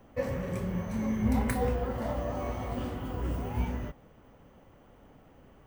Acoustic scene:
park